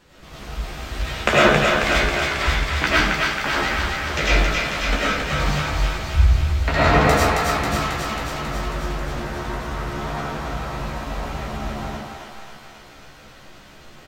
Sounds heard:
footsteps, window open close